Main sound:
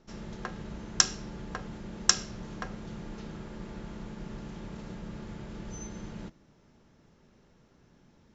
valve